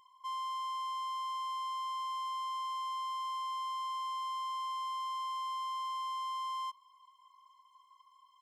Mopho Dave Smith Instruments Basic Wave Sample - TRIANGLE C5
mopho, instruments